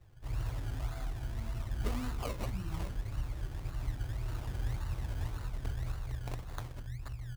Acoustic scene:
elevator